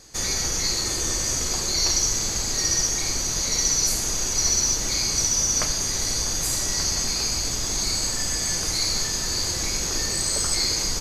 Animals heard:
Little Tinamou